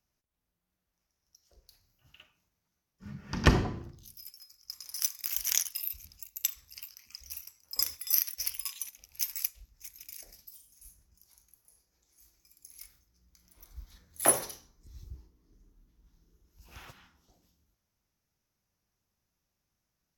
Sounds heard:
door open close, footsteps, keychain